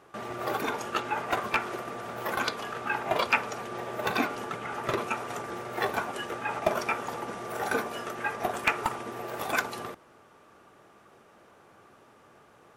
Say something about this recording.
dish-washer-00
Dish washer in operation
dish, washer, cleaning